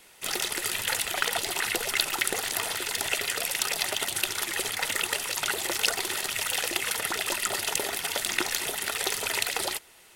111026-001 fountain sankenbach valley
Water streaming out of a small fountain and falling into a basin. Sankenbach valley near Baiersbronn, Black Forest region, Germany. Zoom H4n.